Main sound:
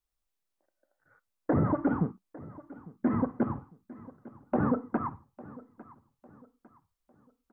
cough